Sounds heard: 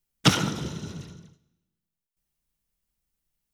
explosion